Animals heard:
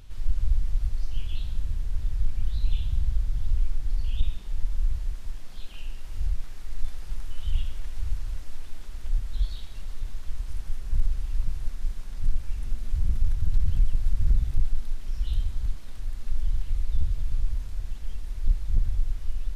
Red-eyed Vireo